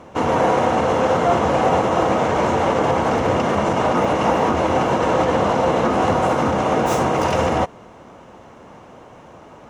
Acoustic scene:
subway